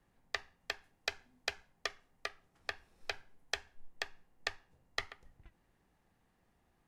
pensil beat on school bench